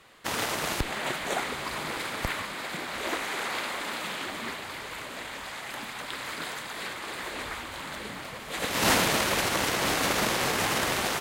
Montrose beach
This recording was made on a sunny day in April on the east coast of Scotland at a place called Montrose, using the Sony HiMD MiniDisc Recorder MZ-NH 1 in the PCM mode and the Soundman OKM II with the A 3 Adapter.
binaural, field-recording, oceansurf, scotland, waves